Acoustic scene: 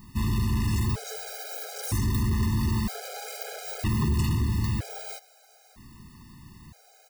bus